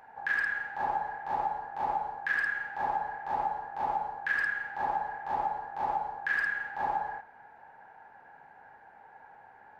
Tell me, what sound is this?
un son en echo, click truck